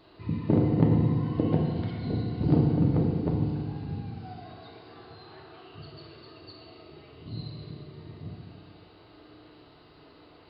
Standing in the middle of the Kilauea Iki Crater in Volcanoes National Park, listening to the reflections of peoples’ voices bounce off the crater walls. This recording is too windy for use in production, but can be used for research.
Recorded on 31 December 2012 with a Zoom H4. Light edits done in Logic.